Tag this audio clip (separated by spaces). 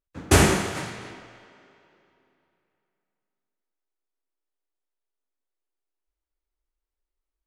bang close echo